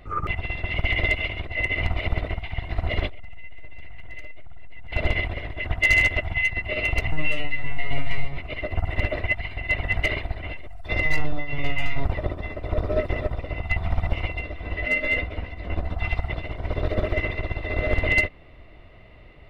Impossible to decipher.
alien, broadcasting, intergalactic, interstellar, message, SPACE